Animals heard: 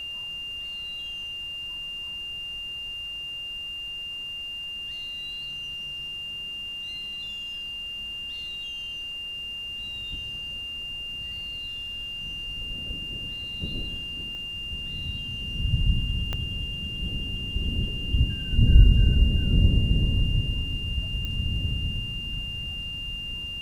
Gray Hawk, Long-tailed Manakin